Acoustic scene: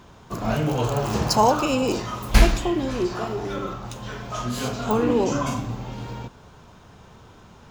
restaurant